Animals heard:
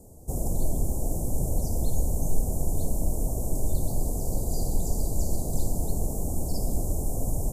Eastern Wood pewee, Ovenbird, Red-eyed Vireo